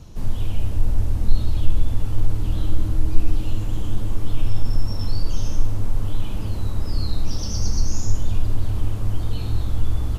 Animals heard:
Black-throated Blue Warbler, Black-throated Green Warbler, Eastern Wood pewee, Red-eyed Vireo